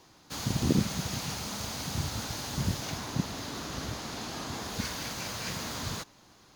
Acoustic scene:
park